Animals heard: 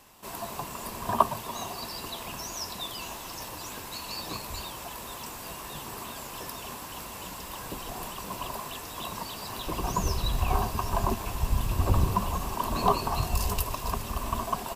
Abyssinian Thrush